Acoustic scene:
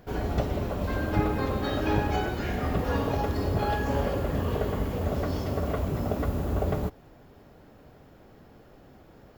subway station